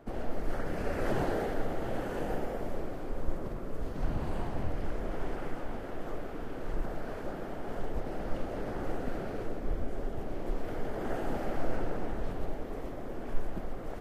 The North Sea 4
Walking along the shore line of the North Sea near Callantsoog (nl). An Edirol R-09 in the breast pocket of my jacket recording the sound of the breakers reaching the beach.
sea, nature, water, field-recording